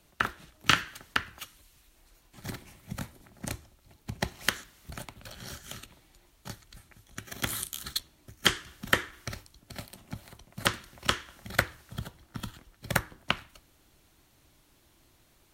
Cooking Prep
Cutting carrots to cook
carrots, chopping, cooking, cooking-prep, vegetables